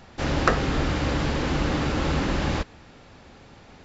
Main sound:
valve